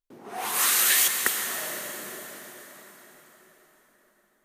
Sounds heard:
whoosh and swoosh and swish